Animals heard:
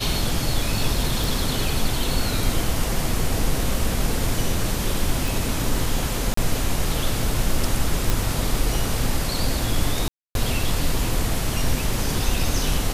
Chestnut-sided Warbler, Eastern Wood pewee, Field Sparrow, Ovenbird, Red-eyed Vireo, Rose-breasted Grosbeak